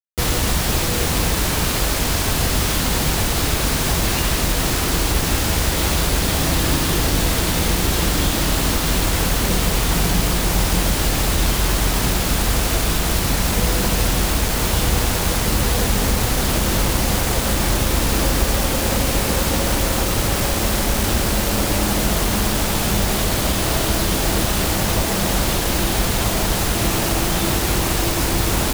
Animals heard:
Mourning Dove, Ovenbird